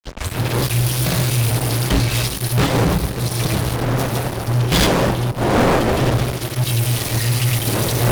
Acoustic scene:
kitchen